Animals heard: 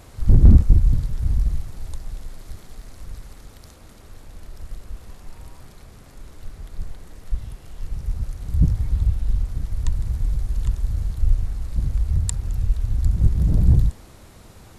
Canada Goose, Mallard, Red-winged Blackbird